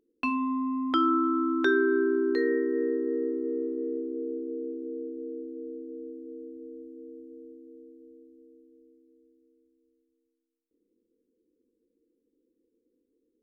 Vibraphone Transition Music Cue
This is a short transitional music cue I made using a vibraphone. This could be used in a cartoon or a story or something. It can be used as an audio cue in between scenes.